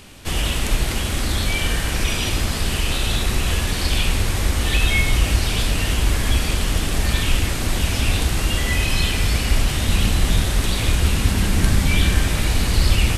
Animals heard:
Red-eyed Vireo, Wood Thrush